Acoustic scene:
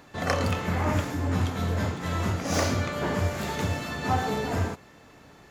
restaurant